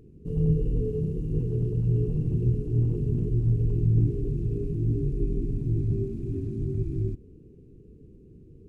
Well, what has the gaga found (yaaawn...a small sketch that will start your curiosity. I was just passing my bedroom window, when I heard a noise from somewhere. I went back to the window just to find my dogs yelloing and hide under my bed.I felt myy hair rise. I switched off the room light and stood still . : fumbled for the leve4r to open the window when there came flash that enlighted the whole town and a roaring, like from one hundred liners. Reminded of a beeswarm. There was nothing to see. The thundering moved to the southwest and I thoght they would disappear, but suddenly the nouise returned indicating sort of recognishing. seconds later there was silent again, i returned to my bedroom on shaking legs. The dogs did not came out, so I asked them to move so that I could join to them.
Azarea52, Fantasy, future, God, invasion, profesi, scifi, space